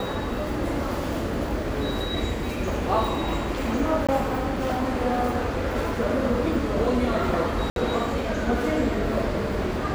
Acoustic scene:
subway station